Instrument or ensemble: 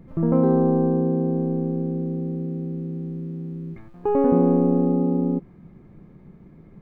electric guitar